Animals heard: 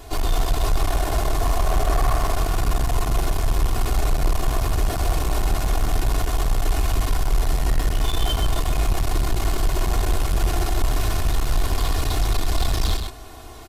Hermit Thrush, Ovenbird